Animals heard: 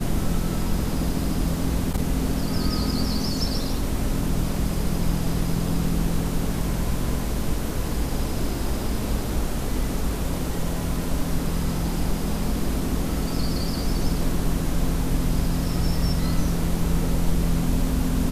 Black-throated Green Warbler, Dark-eyed Junco, Yellow-rumped Warbler